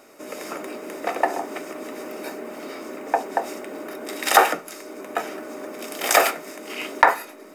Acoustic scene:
kitchen